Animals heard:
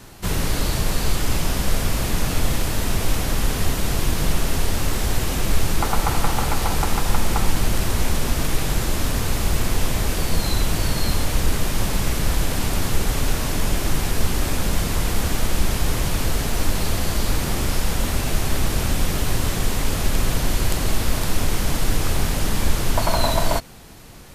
Black-throated Blue Warbler, Yellow-bellied Sapsucker